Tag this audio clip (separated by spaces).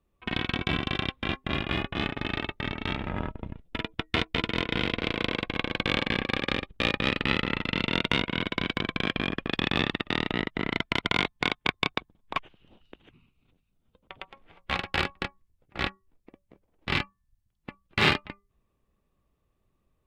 contact-mic guitar noise scrape